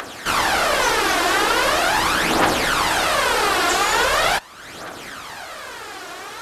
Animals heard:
Rufous-capped Warbler